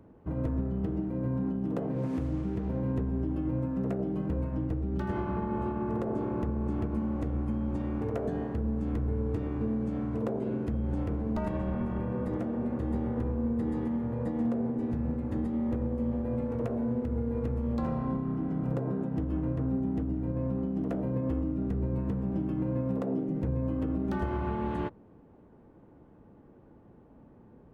Thriller Documentary Pack #1
In fact, this record I added is not a carefully watched record. It's an arrangement I made overnight. I did, though, because I thought the lovers would come out. It's a little nervous. Maybe a mysterious event can be used in a documentary or presentation. If you want to improve it I can make some effects and editing. Bon Appetit :)